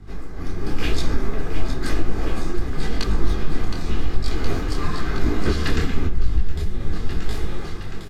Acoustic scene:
residential area